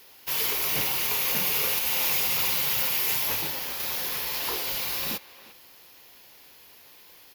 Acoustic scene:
restroom